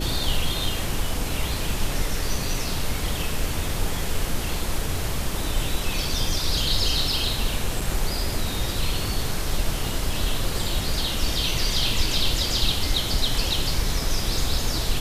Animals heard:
Chestnut-sided Warbler, Eastern Wood pewee, Mourning Warbler, Ovenbird, Red-eyed Vireo, Veery